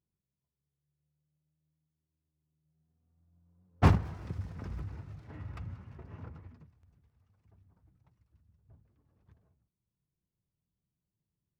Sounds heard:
car, motor vehicle (road), vehicle